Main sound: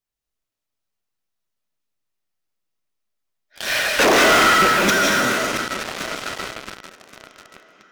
cough